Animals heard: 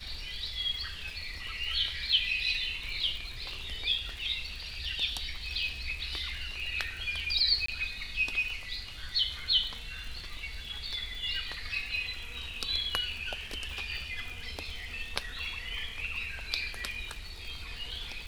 Hawaii Akepa, Hawaii Amakihi, Iiwi, Red-billed Leiothrix